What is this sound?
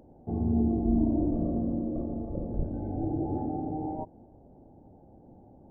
Space ambience: space monster, dark atmosphere, screaming alien monster. Hard impact sounds, mutant beast, scary dark tone. Recorded and mastered through audio software, no factory samples. Made as an experiment into sound design, here is the result. Recorded in Ireland.
Made by Michaelsoundfx. (MSFX)
alien, ambience, ambient, atmosphere, dark, deep, drone, future, impact, pad, sci-fi, sounds, soundscape, space